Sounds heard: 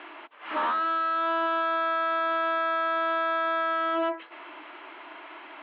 trumpet, brass instrument, musical instrument, music